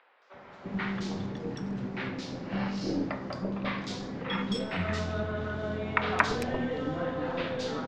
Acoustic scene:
restaurant